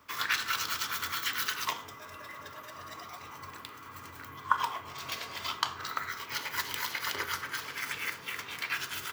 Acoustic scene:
restroom